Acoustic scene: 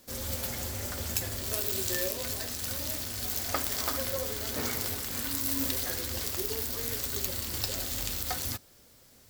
restaurant